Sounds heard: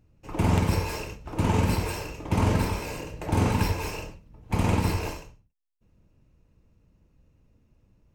engine